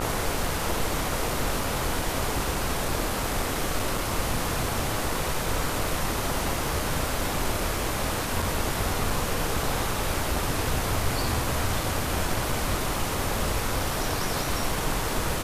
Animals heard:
Dusky Flycatcher, MacGillivray's Warbler